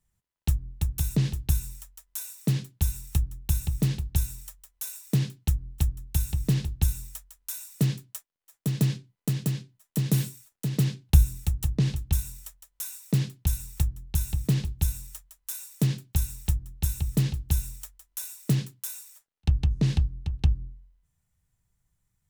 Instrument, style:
drum kit, hiphop